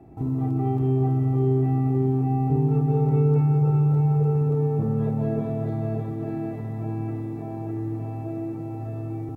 A Rhodes played through a home-made granular effect. For late night listening, it is a seamless loop.